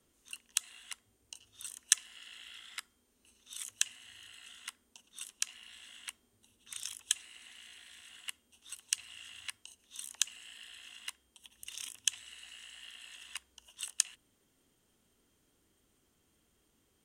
Turning an old telephone dialing disc several times and various numbers. Low frequences filtered to get rid of disturbing street noise. Vivanco EM35, Marantz PMD671.